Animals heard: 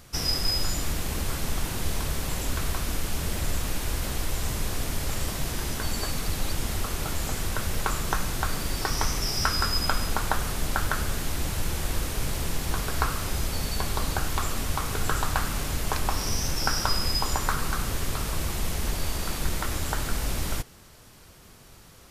Black-throated Green Warbler, Hairy Woodpecker